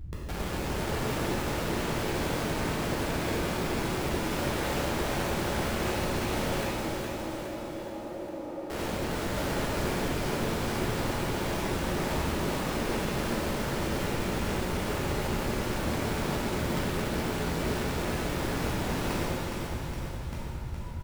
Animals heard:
American Crow